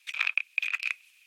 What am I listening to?
wood impact 15
A series of sounds made by dropping small pieces of wood.